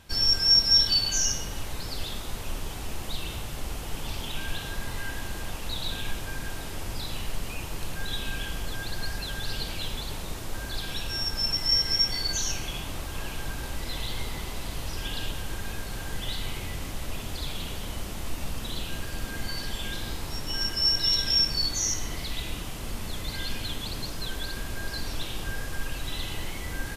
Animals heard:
Black-throated Green Warbler, Blue Jay, Common Yellowthroat, Red-eyed Vireo, Song Sparrow